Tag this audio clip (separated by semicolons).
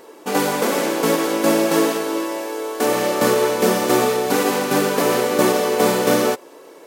electronica; free; pads